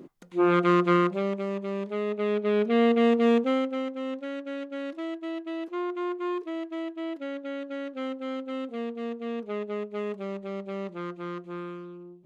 Sax Alto - F minor
Part of the Good-sounds dataset of monophonic instrumental sounds.
instrument::sax_alto
note::F
good-sounds-id::6613
mode::natural minor
Fminor, good-sounds, neumann-U87, alto, sax